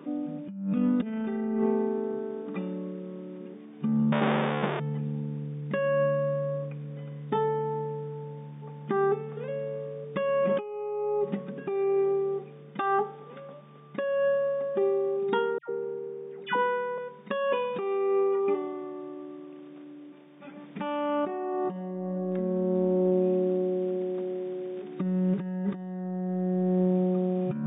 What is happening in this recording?
BCO - Guitar - 2021-06-04
Nylon string, acoustic guitar in open tuning.
acoustic, clean, C40, Yamaha, guitar, nylon